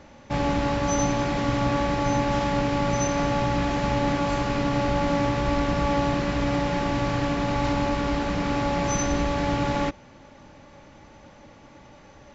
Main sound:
fan